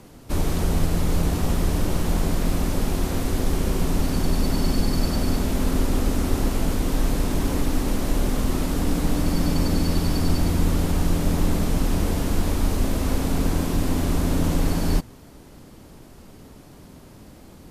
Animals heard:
Dark-eyed Junco